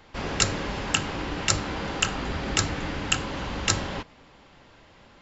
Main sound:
valve